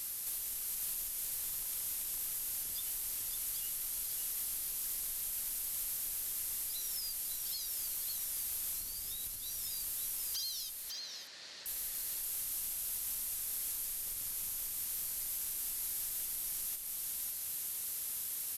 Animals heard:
Hawaii Amakihi